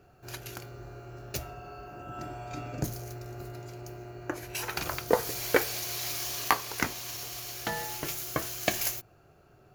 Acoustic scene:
kitchen